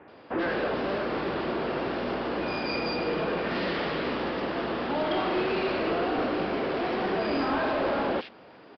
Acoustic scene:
subway station